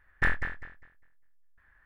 sounds like a phaser noise, or something an alien would use.